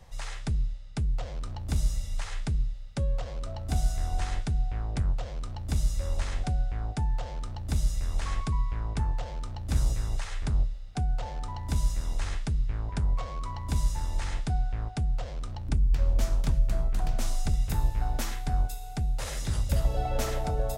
DaHooda 120 BPM
A short clip from one of my Original Compositions.
Equipment used: Audacity, Yamaha Synthesizer, Zoom R8 Portable Studio, Hydrogen and my gronked up brain.
Audio, Beats, Blues, Clips, Country, Dub, Dubstep, EDM, Electro, Guitar, Hip, Hop, House, Jam, Keyboards, Music, Original, Rap, Rock, Synth, Techno, Traxis